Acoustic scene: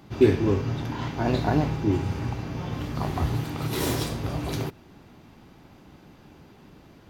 restaurant